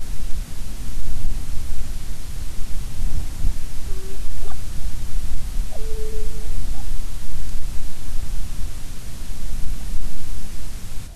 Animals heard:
Hawaiian Petrel